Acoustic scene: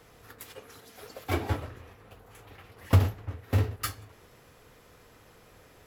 kitchen